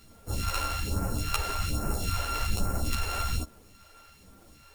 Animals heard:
Canada Goose, Red-winged Blackbird